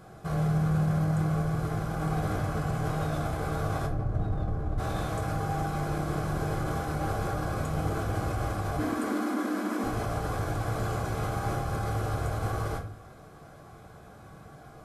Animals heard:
Blue Jay